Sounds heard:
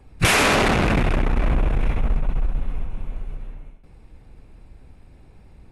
explosion